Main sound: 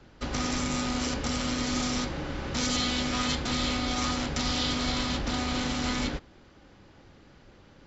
slide rail